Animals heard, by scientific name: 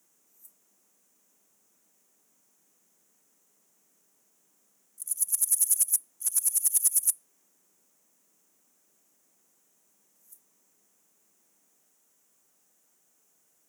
Pholidoptera frivaldszkyi